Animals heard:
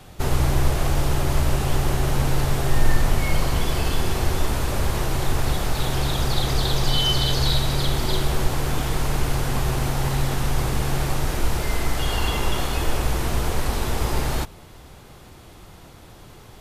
Hermit Thrush, Ovenbird